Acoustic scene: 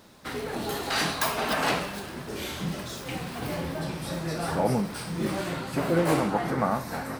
crowded indoor